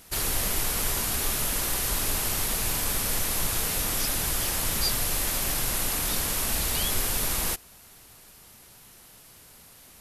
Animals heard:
Hawaii Amakihi